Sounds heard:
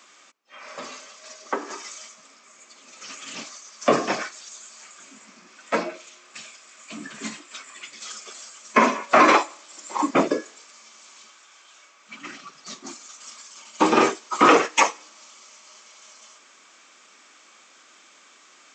cutlery dishes, running water